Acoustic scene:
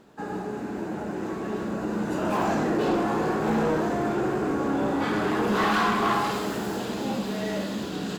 restaurant